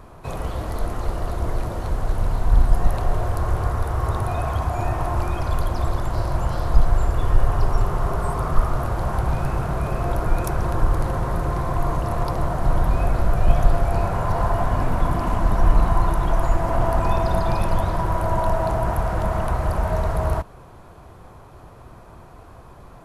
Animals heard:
Song Sparrow, Tufted Titmouse